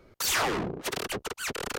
an angry synthesized dog and cat going at it.
TwEak the Mods
leftfield, alesis, small, synth, electro, micron, bass, thumb, beats, idm